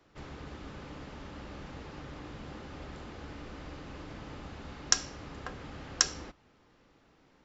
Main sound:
valve